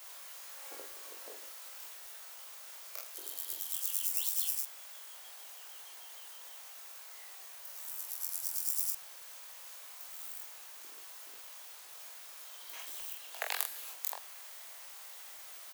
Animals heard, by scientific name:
Pseudochorthippus parallelus